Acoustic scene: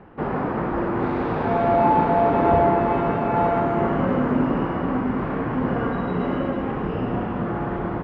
subway station